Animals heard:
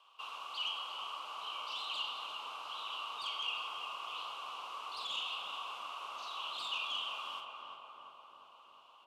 Red-eyed Vireo